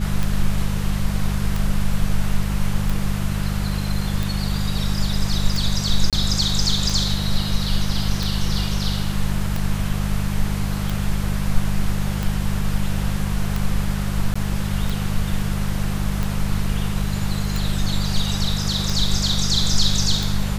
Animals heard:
Blackburnian Warbler, Ovenbird, Red-eyed Vireo, Winter Wren